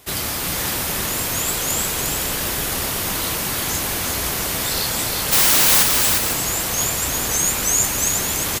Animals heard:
Red-cheeked Cordonbleu